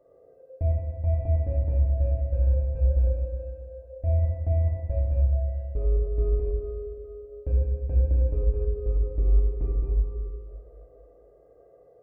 sinewave plings with some delay and a sinewave bass! cheerio :)
loop, bass, synthesizer, electronic, atmosphere, dark, 140bpm, synth, sine